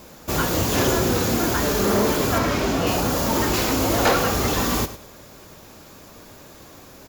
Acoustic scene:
restaurant